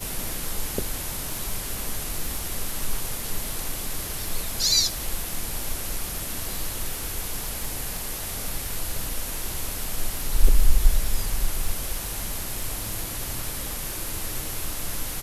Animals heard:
Hawaii Amakihi